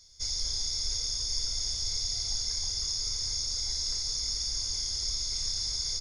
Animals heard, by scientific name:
Dendropsophus cruzi